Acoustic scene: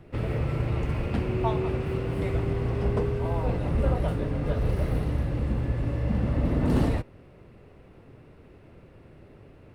subway